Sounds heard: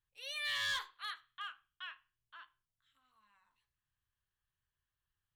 laughter, human voice